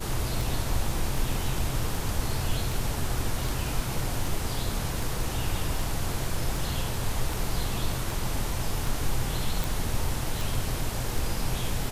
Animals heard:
Red-eyed Vireo